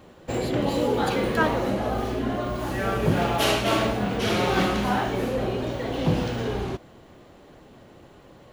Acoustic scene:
cafe